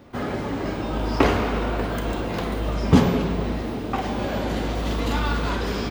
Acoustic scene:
cafe